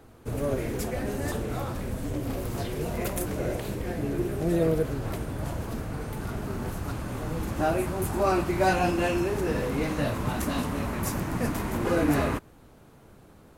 Urban street sounds Bloor St W Toronto 29 May 2011
A field recording made as I walked on the North side of Bloor St W, near Shaw Street in Toronto on the evening of 29 May 2011. This is a commercial strip with many Ethiopian bar-restaurants, outside of which men gather to smoke and have conversation. You can hear some of these as we pass along Bloor, as well as the conversations of other passers-by. These sounds are pretty typical of this section of Bloor on a fine spring evening. Recorded with a Roland R05 and accessory stereo directional microphone.
city-streets, field-recording, sidewalk-conversations, street-sounds, toronto, traffic-noise